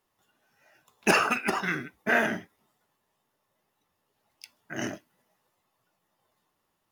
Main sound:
throat clearing